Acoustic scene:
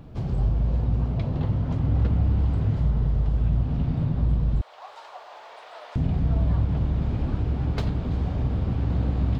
bus